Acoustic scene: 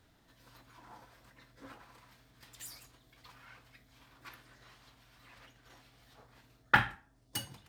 kitchen